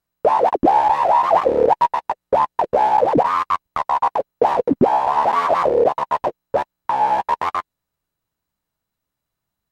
Nord Bass 2
Nord Lead 2 as requested. Basslines are Dirty and Clean and So are the Low Tone rhythms.
acid, synthesizer, ambient, glitch, idm, rythm, bassline, backdrop, soundscape, melody, nord, electro, background